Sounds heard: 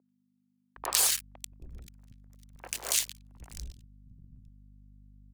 tearing